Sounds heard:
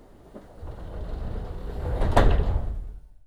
subway and metro and underground, rail transport, vehicle